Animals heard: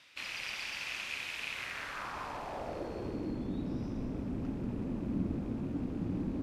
Black-throated Blue Warbler, Black-throated Green Warbler, Chipping Sparrow